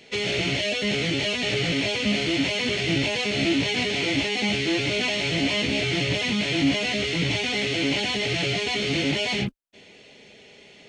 REV LOOPS METAL GUITAR 4
rythum guitar loops heave groove loops